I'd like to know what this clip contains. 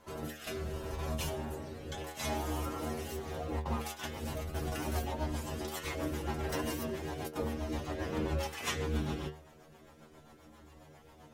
Som de pá mexendo cimento com água para contrução.
Data: 10/jun/2016
Horário: 14:22
Gravado com gravador de mão Sony PX820
Som captado por: Reifra Araújo e Larissa Azevedo
Este som faz parte do Mapa Sonoro de Cachoeira
Iron shovel stirring cement with water.
Date: Jun/10/2016
Time: 2:35 P.M.
Recorded with handy recorder Sony PX820
Sound recorded by: Reifra Araújo and Larissa Azevedo
This sound is part of the Sound Map de Cachoeira
iron, vozes, p, brazil, cimento, cachoeira, voices, brasil, shovel, cement, bahia